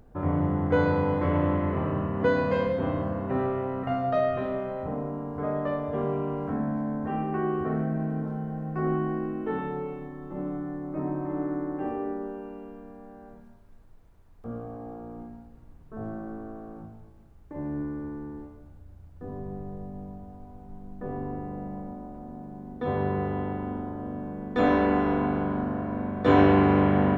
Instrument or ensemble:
solo piano